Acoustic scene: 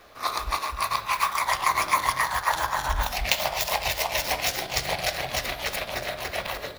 restroom